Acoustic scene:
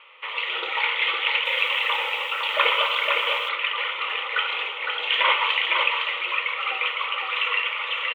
restroom